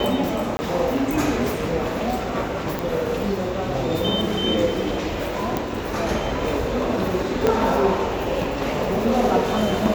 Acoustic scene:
subway station